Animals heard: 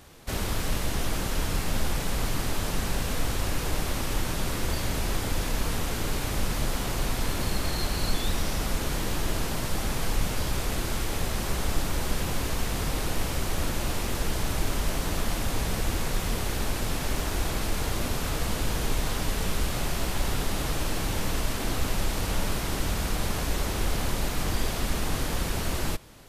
Black-throated Green Warbler, Hairy Woodpecker